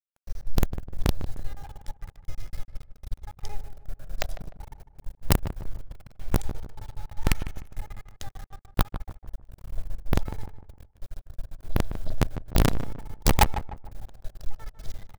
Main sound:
mosquito